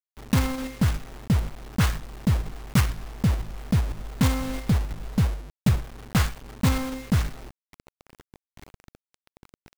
Asian Claps Intro 1
a bit of nepali taste is here in this English sounds. Hope you like it. I will try to create for you.
a, nice, nepal, nepali, mix, like, surely, beats, loop, will, ruben